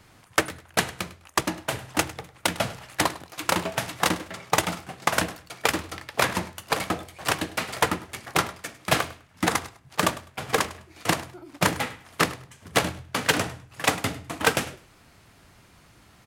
Ecole Olivier Métra, Paris. Field recordings made within the school grounds. Pupils tap the tables with their pencil cases.